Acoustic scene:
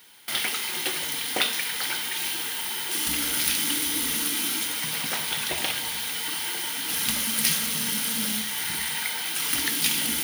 restroom